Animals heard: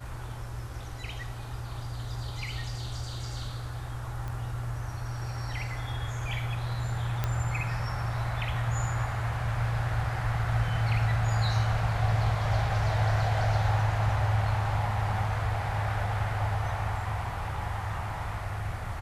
Gray Catbird, Ovenbird, Song Sparrow